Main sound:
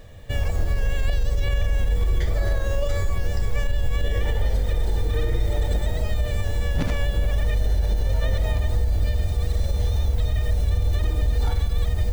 mosquito